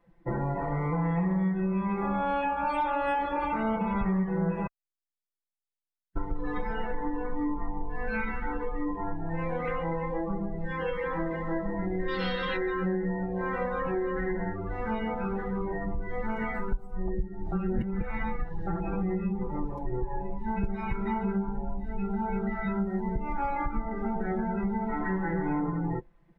Ambience,Cello,Hall
A cello being played at a large venue
Beautiful, Cello, Large-Hall